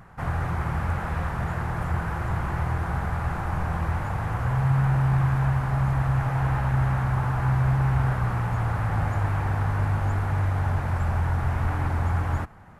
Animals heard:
unidentified bird